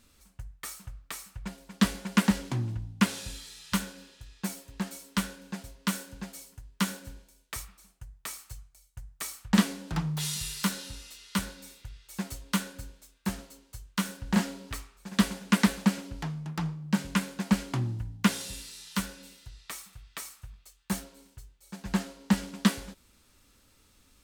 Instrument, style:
drum kit, reggae